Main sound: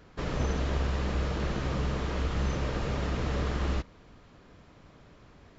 fan